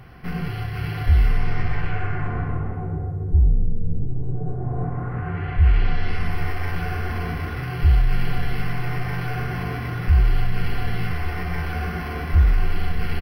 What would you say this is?
Space Port 3
Cool sound created on an old Korg NX5R sound module.
Scifi, Spooky